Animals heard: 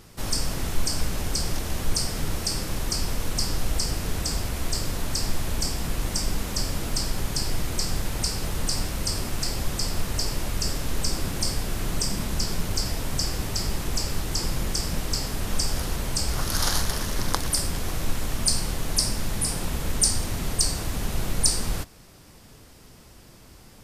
Eastern Chipmunk